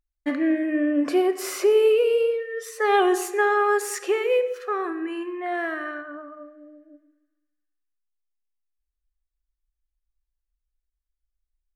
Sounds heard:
female singing, human voice, singing